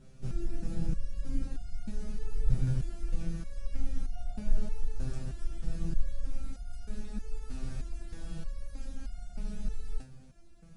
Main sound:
bird chirp